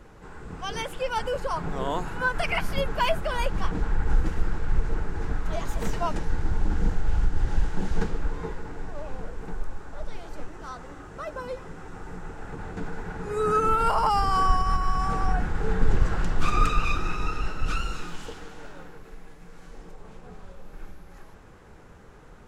carousel, train, carriages, in line at an amusement park, holiday wine, walk, market, mall, Poland
amusement, carousel, carriages, holiday, line, mall, market, park, Poland, train, walk, wine